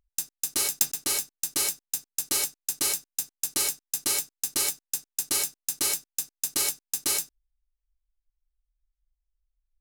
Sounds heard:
drum kit, percussion, musical instrument, music